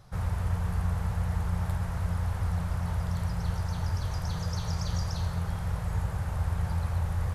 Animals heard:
American Goldfinch, Ovenbird